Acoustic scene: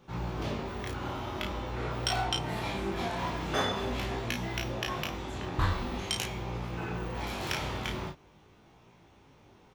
restaurant